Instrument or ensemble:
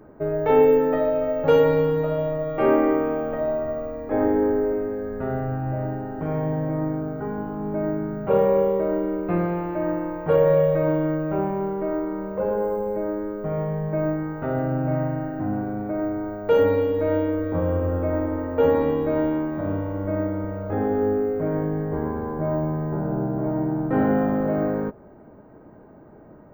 solo piano